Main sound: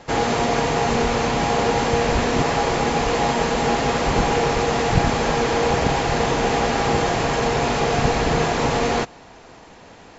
fan